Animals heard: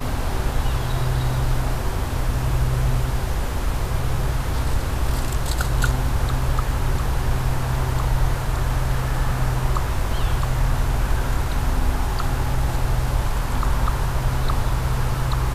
Eastern Chipmunk, Yellow-bellied Sapsucker